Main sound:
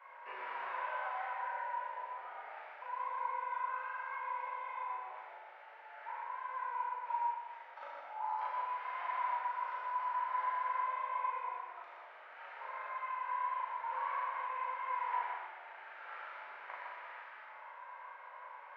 mosquito